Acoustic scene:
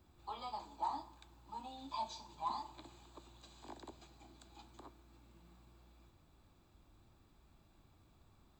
elevator